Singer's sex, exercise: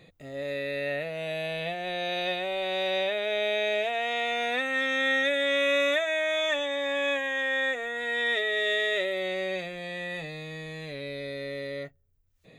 male, scales